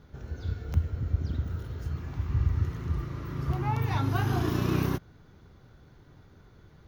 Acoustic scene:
residential area